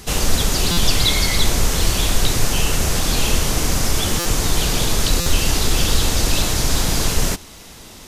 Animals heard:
Ovenbird, Red-eyed Vireo